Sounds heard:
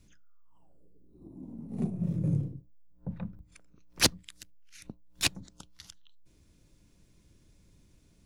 packing tape and duct tape, tearing, domestic sounds and home sounds